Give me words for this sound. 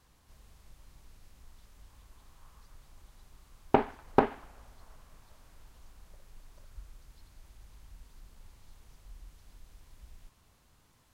Gunfire in the distance 01
Recorded in the fields, close to my garden an almost quiet night. In this recording you can hear gunfire from the local fireing course, a couple of kilometers away. It's a clear day and not too windy, so the sound travels quite nice, as you can hear. There's also some noise in the background, from a farmer who's harvesting, some cars and a lot of birds.
This was recorded with a TSM PR1 portable digital recorder, with external stereo microphones. I haven't edited this soundclip on purpose. Noisereduction is doing harm to the gunshots, so i decided to leave it as it is.